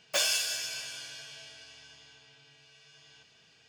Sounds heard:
crash cymbal, hi-hat, cymbal, percussion, musical instrument, music